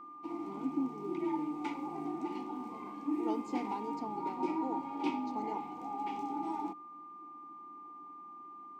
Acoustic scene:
restaurant